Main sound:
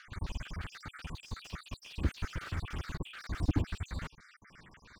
truck